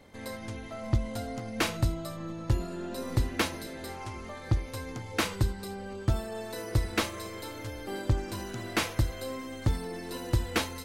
Bewitched - Dark Hip Hop Music
This is a hip hop beat with a dark twist. Would work great for cinematic use in a horror or action film to build tension and the feelin of horror! Created in FL Studio
background, hip, hop, beat, rainy, scary, dance-music, RB, thunder, music, dance, dark, rap